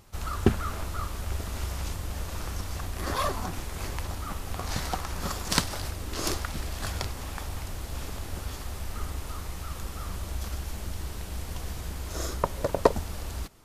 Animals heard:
American Crow